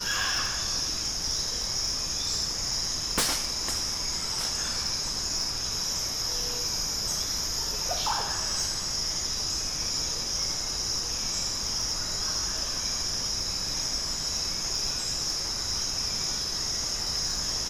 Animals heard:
Hauxwell's Thrush, Mealy Parrot, Russet-backed Oropendola